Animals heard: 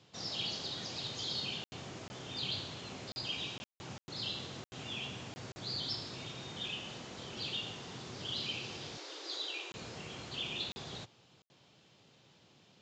Ovenbird, Red-eyed Vireo